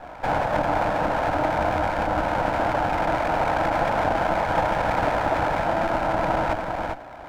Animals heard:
Common Yellowthroat, Red-eyed Vireo